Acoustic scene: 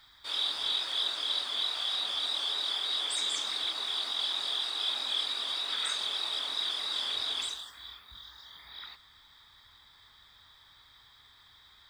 park